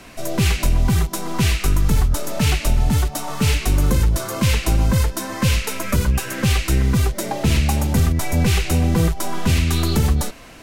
In honor of Red-M!
I have remixed his Trumpet_Delay_loop as if it came straight out of some track, and I will do this to every one of his samples eventually. Sytrus and Synth1 generators used. New BPM of 119.
119bpm, red-m, remix, tribute